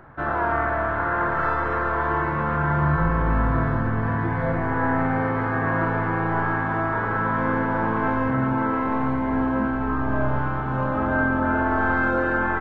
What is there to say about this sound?
Similitude of a few singers and unidentifiable instruments performing an odd tune. Compared to earlier uploads, this one adds something akin to bowed double bass and maybe a bit of violin here and there, has a cleaner reverb, etc., and it is much more busy in terms of movement, even strangely so. While being more dramatic/cinematic, even so the key changes unpredictably, and the "choral voices" sometimes sound more alien than human. This is output from an Analog Box circuit I built (none of the ChoirBotOutput excerpts are driven by human interaction, except to the degree that I might flip a switch to let it settle down so I can get a clean ending, or that sort of thing). This isn't likely to all that useful to anyone except perhaps as musical inspiration, and of course all of them demonstrate just how amazing Analog Box really is (even the reverb is implemented as a sub-circuit in Analog Box).
choral, voices, abox, strings, music, synthetic